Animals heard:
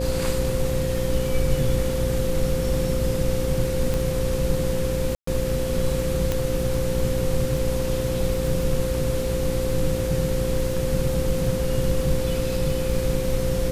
Black-throated Green Warbler, Hermit Thrush, Pine Warbler